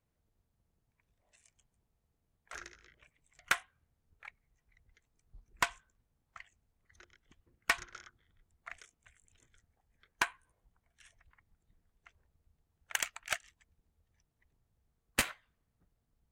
Pumping and shooting a Pumpmaster 760 .177 BB gun
Two pump ups and shots from a Pumpmaster 760 .177 caliber BB gun.
177, air, air-rifle, bb, gun, pump, pumpmaster, rifle, shoot